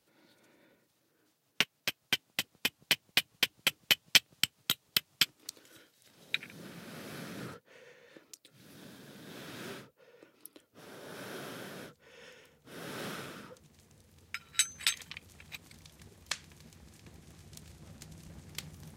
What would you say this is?
Feuer machen
making fire with firestone and steel
fire, firestone, mixed